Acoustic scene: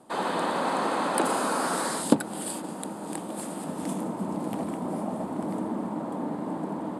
car